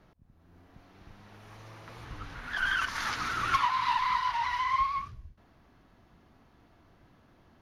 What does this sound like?
This is a monaural recording of a Saturn SL1 drifting in a parking lot.